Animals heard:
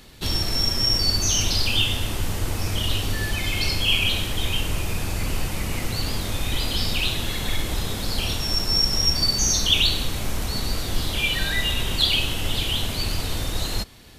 Black-throated Green Warbler, Eastern Wood pewee, Ovenbird, Red-eyed Vireo, Rose-breasted Grosbeak, Wood Thrush